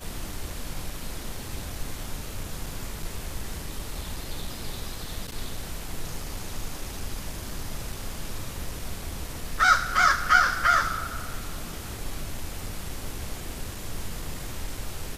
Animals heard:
American Crow, Ovenbird, Red Squirrel